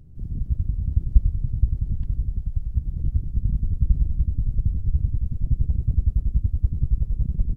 helicopter fx2
some fans I got with the h4n
sounds, fx, fan, helicopter